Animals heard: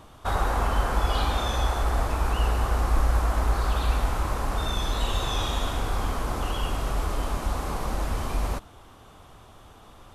Blue Jay, Red-eyed Vireo